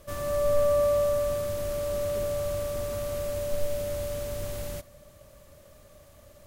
upright choiseul piano multisample recorded using zoom H4n
choiseul, multisample, piano, upright